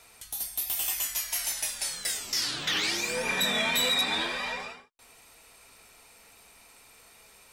Clanged railing morphing into a guitar slide
absynth, bang, clang, envelope, fx, guitar, morph, pitch-shift, rail, slide